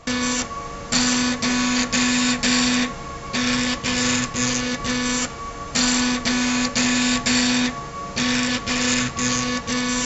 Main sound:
slide rail